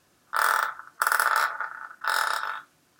45 2 Madera crujiendo
Crunch, Sound, Wood